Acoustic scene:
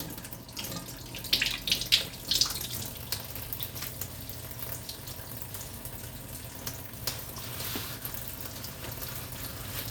kitchen